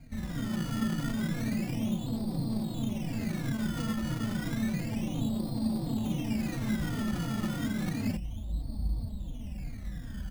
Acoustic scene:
bus